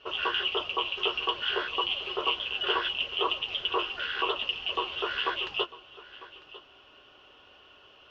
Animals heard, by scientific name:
Boana faber, Elachistocleis bicolor, Physalaemus cuvieri, Scinax perereca, Sphaenorhynchus surdus